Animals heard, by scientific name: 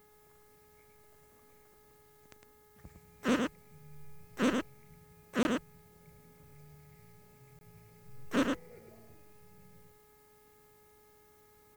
Poecilimon luschani